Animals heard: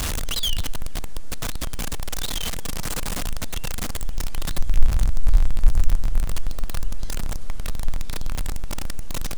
Hawaii Amakihi